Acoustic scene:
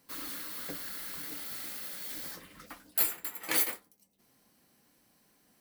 kitchen